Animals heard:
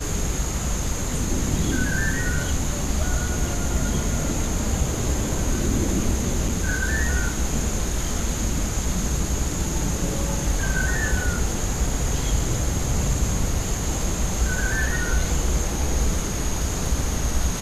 Long-tailed Manakin